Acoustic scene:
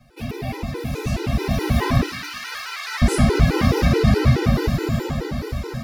subway